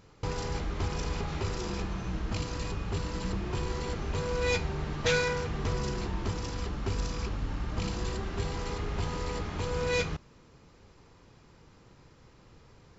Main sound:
slide rail